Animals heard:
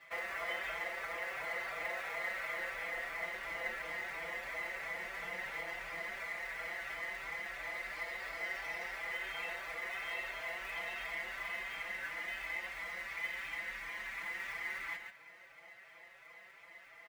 Eastern Wood pewee, Northern Parula, Red-breasted Nuthatch